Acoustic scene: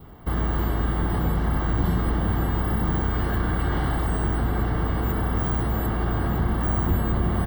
bus